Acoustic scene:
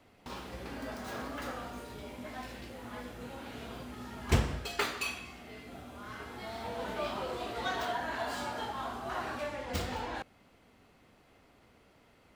cafe